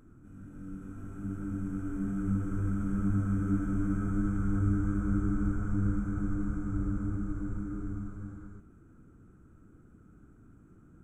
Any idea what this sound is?
Evil Choir
Pad sound, with a deep bassy vocal tone and slight reverberation to add to the spooky effect.
dirge, ambient, vocal, bass, pad, soundscape, choir, dark